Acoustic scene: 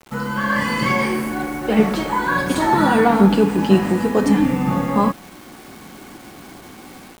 cafe